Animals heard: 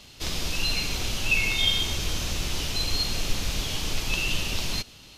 American Robin, Blue Jay, Wood Thrush